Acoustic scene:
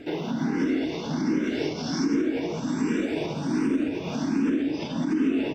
subway